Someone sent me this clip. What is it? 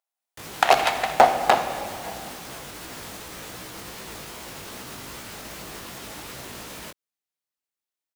Explosive 1 v1 [DOD 130303]
army, artillery, attacking, bang, counter-strike, damage, destruction, destructive, explosion, explosive, gun, guns, kaboom, military, shot, tank, tnt, weapon